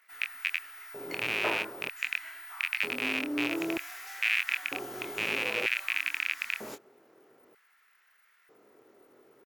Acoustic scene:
cafe